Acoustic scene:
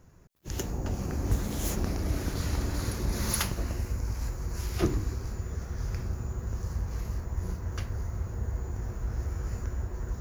elevator